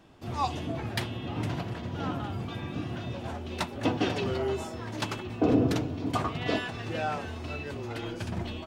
Pinball Hall Of Fame 1
Sounds from the Pinball Hall Of Fame in LAs Vegas.
game, pinball